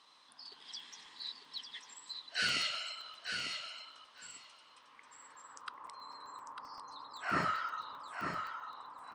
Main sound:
sigh